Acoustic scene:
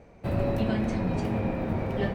bus